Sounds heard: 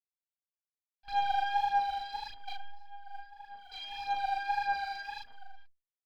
wind instrument and woodwind instrument, musical instrument, music